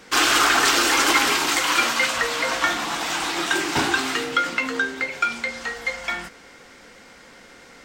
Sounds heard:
phone ringing, toilet flushing